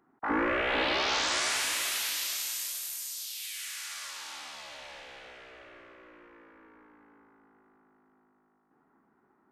supernova fx
sampled from supernova2 synth with hardware effect processing chain.
fx, synth